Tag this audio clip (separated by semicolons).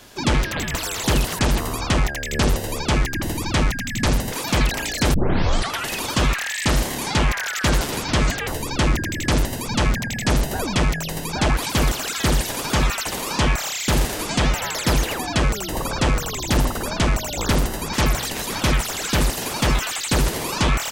beat; digital; drum; electronic; loop; modular; synth; synthesizer; techno